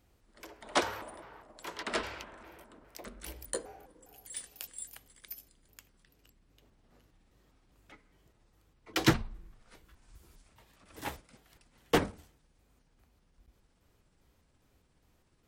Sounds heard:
door open close, keychain